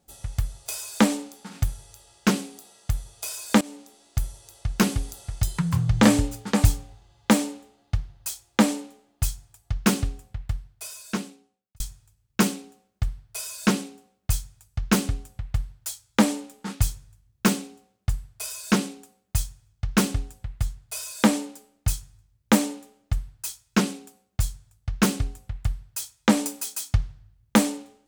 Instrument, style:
drum kit, funk